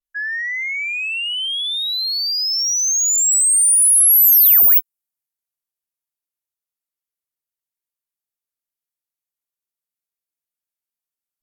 This is the original sound played out through the speakers in all the IR recordings in this pack, use this to deconvolve with the other recordings (they should be all synced up). This was made for the Waves IR-1 Plugin but it can be used with other programs.
Happy Deconvolving!
Impulse-Response, IR, IR-1, IR-Sweep